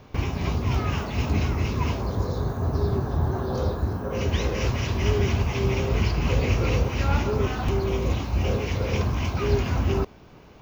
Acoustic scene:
park